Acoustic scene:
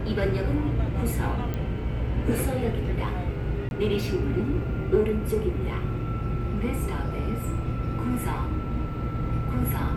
subway